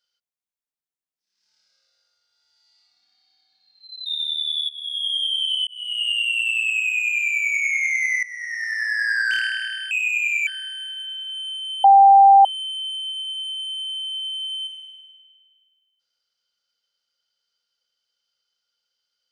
A high-pitched whistle sound that gradually decreases in pitch to simulate an object falling from a great height. At the end, it changes to a noise that could best be described as a "glisten" or some kind of sound from an anime. Created using AniMoog for iOS.